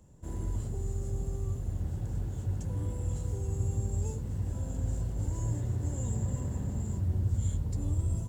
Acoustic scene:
car